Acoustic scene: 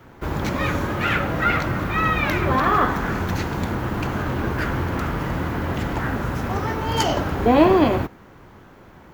residential area